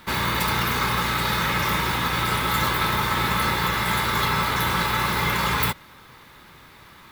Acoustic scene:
restroom